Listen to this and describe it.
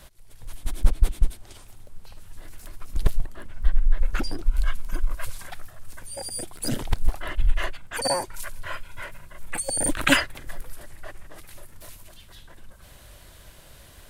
Dog whining
Miked from 6-18" distance.
Outdoor setting, following dog's snout as closely as possible with mic.
whining, field-recording, outdoors, Animal, dog